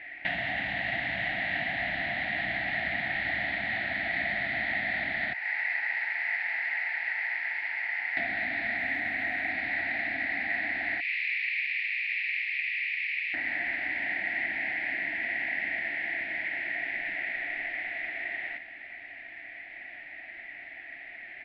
depths-of-hell
demons, ambience, hell, horror, ambiant, god, evil, angel, ambient, lucifer, demon, realm, ambiance, heaven, soundscape, spiritual, angelic, devil, spirit, satan